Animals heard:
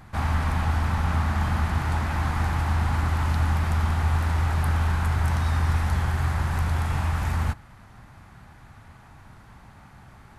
Gray Catbird